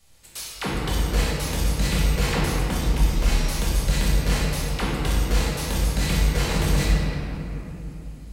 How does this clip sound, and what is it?
big beat, dance, funk, breaks